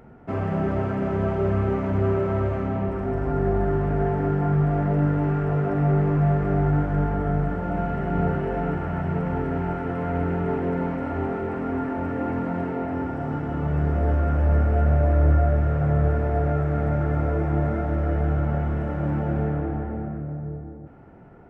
Build and Descend (BBC symphony)
Enjoy. Just a nice orchestra thing.
Made with the LABS BBC symphony pack.
Not a recording of the live orchestra
acoustic, bowing, cinematic, classic, contrabass, double, ensemble, orchestra, orchestral, strings